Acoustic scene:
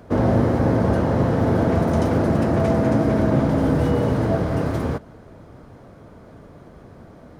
bus